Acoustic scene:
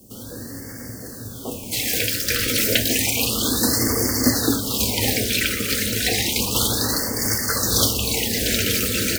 kitchen